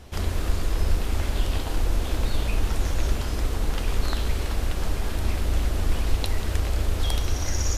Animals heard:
American Redstart, Northern Parula, Red-eyed Vireo